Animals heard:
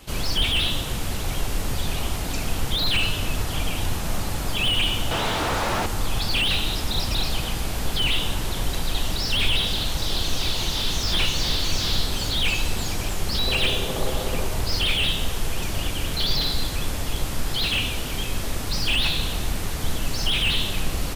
Black-and-white Warbler, Mourning Warbler, Ovenbird, Red-eyed Vireo